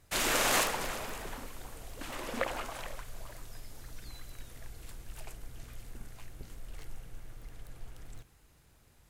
POOL CANONBALL DIVE 1
-Canon-ball into backyard pool
canonball, canon-ball, pool, waves, splashing, canon, swimming, dive, splash, swim, diving, water